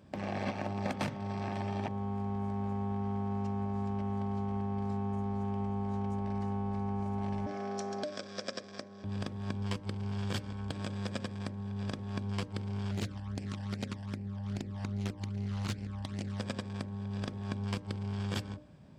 Sound of an old radio
crackle, old, radio